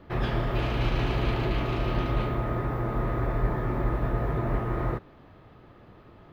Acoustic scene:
elevator